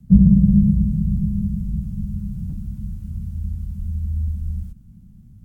Upright Piano Noise 05 [RAW]
Some raw and dirty random samples of a small, out of tune Yamaha Pianino (upright piano) at a friends flat.
There's noise of my laptop and there even might be some traffic noise in the background.
Also no string scratching etc. in this pack.
Nevertheless I thought it might be better to share the samples, than to have them just rot on a drive.
I suggest throwing them into your software or hardware sampler of choice, manipulate them and listen what you come up with.
Cut in ocenaudio.
No noise-reduction or other processing has been applied.
Enjoy ;-)
recording, noise